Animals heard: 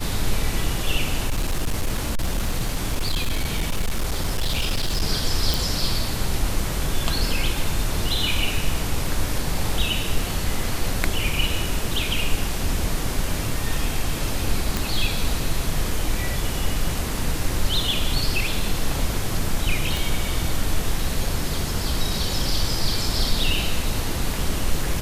Hermit Thrush, Ovenbird, Red-eyed Vireo